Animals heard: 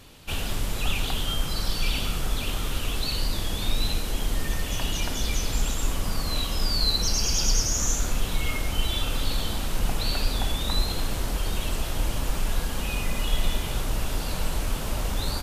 Black-throated Blue Warbler, Blackburnian Warbler, Eastern Wood pewee, Hermit Thrush, Red-eyed Vireo